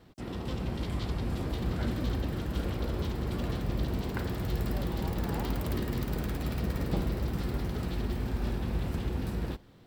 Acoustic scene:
residential area